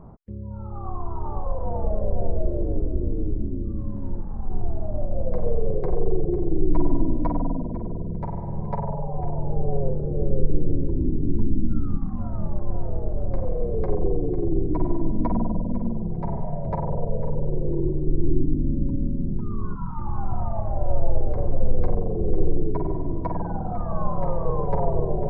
used to illustrate a baby drinking milk in slow motion